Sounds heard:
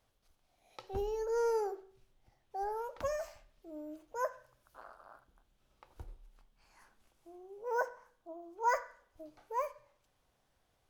speech, human voice